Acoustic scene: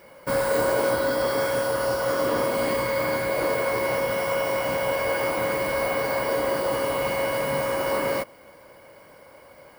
elevator